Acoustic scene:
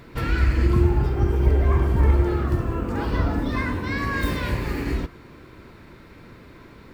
park